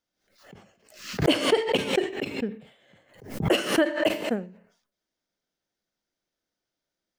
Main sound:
cough